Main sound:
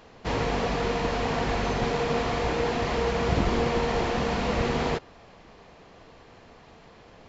fan